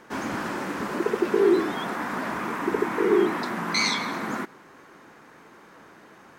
Woodville Wetlands ambiences 2020 06 27 (3)
Ambient recordings from Woodville Wetlands, at Woodville, South Australia. Ducks, pidgeons, seagulls, magpies, noisy miners and other birds can be heard. Drill and traffic noise in the background.
Recorded with BOYA BY-MM1 in a Redmi Note 5 phone using Hi-Res Audio Recorder App
ambience, Australia, bird, birds, birdsong, boya, duck, field-recording, lake, magpie, nature, noisyminer, Pidgeon, seagull